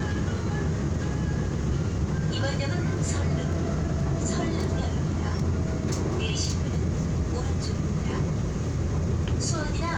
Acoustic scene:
subway